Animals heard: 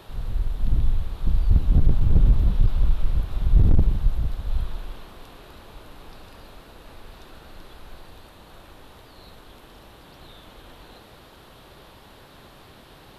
Eurasian Skylark